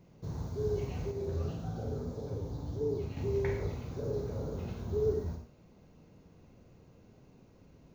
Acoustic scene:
park